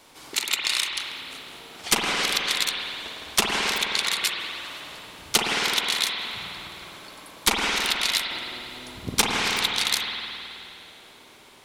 Seven rounds from a lever-action Marlin 1984C (cowboy rifle) in .357 Magnum. In most cases, the reports come rapidly on one another - this was necessary in order to eliminate background noise pollution. In one or two cases, there is a nice "decay" as the shot echoes into the distance.
1984c, 357, action, bang, carbine, cowboy, gunshot, lever, mag, magnum, marlin, report, rifle, seven, shots